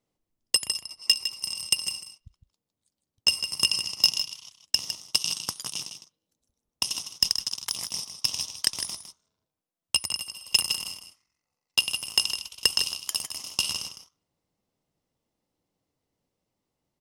Recording of some coins falling into bowl. Recorded with a SM-58.